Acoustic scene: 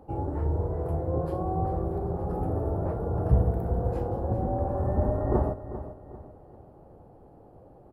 bus